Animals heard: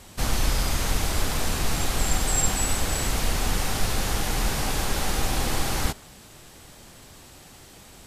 Black-throated Green Warbler, Golden-crowned Kinglet